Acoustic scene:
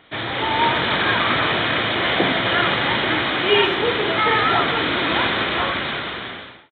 park